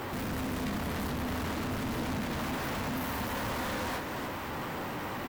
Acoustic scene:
bus